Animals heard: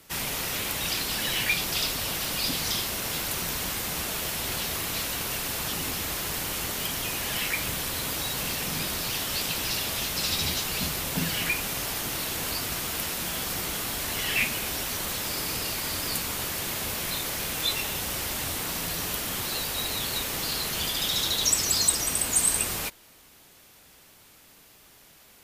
Mariqua Sunbird